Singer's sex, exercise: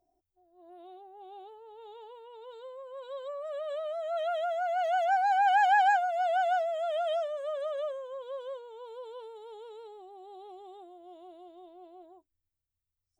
female, scales